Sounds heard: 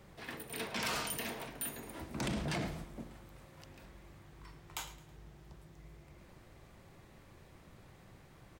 door open close, keychain, light switch